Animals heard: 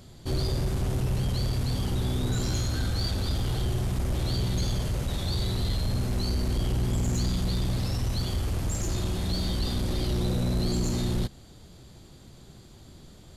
American Goldfinch, Black-capped Chickadee, Downy Woodpecker, Eastern Wood-Pewee